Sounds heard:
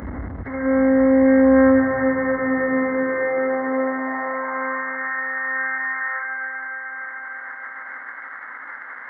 bowed string instrument, musical instrument, music